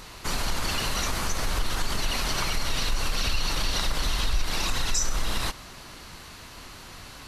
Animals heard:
Orange-fronted Parakeet, Rufous-capped Warbler